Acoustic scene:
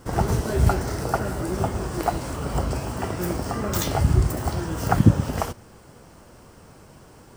residential area